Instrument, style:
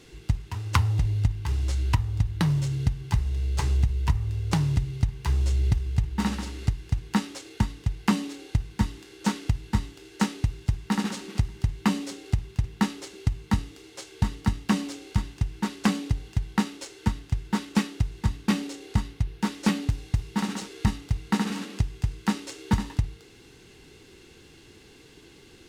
drum kit, latin